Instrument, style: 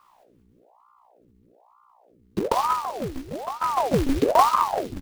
drum kit, funk